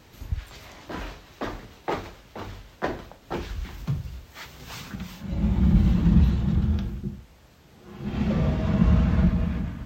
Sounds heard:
footsteps, wardrobe drawer open close